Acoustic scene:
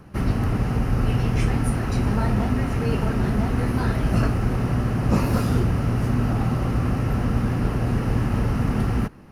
subway